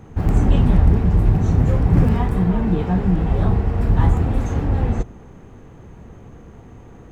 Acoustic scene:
bus